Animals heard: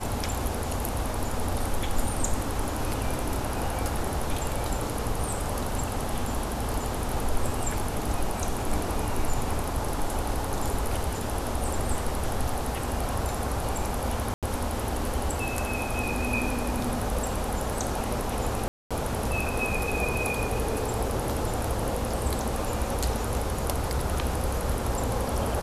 Tufted Titmouse